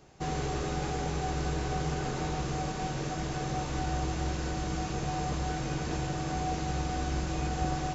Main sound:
fan